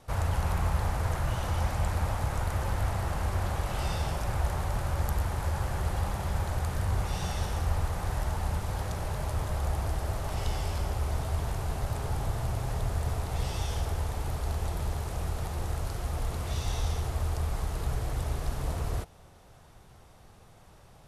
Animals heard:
Gray Catbird